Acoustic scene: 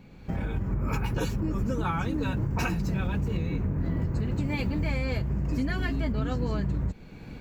car